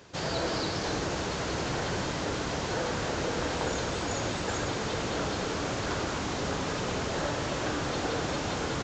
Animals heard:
Black-throated Blue Warbler, Blackburnian Warbler, Red-breasted Nuthatch